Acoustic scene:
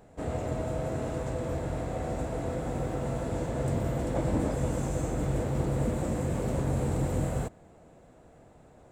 subway